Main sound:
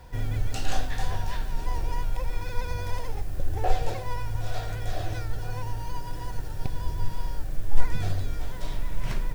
mosquito